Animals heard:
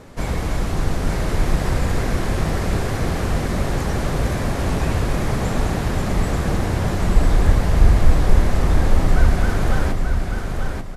American Crow, White-breasted Nuthatch